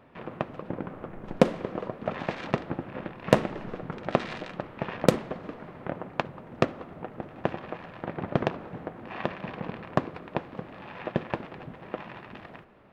New year fireworks